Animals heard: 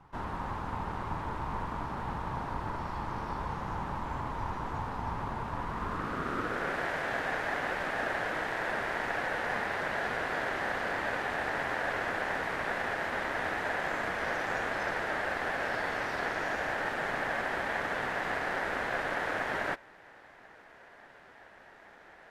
Black-throated Blue Warbler, Brown Creeper